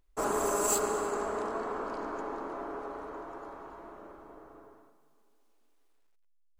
Alien Icewind 3
Tweaked percussion and cymbal sounds combined with synths and effects.
Air, Alien, Ambience, Artificial, Deep, Effect, Gas, Machine, Noise, SFX, Sound, Wind